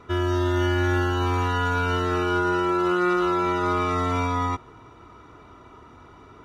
Hi all, hope not all subskribers have left. What can you get out of this sound...uh...perhaps on a Beauty saloon on the planet Dune, for washing brain from drug combustion remnants after a long day's work in the mines.
sound, healthy, sounds, relaxing, crazy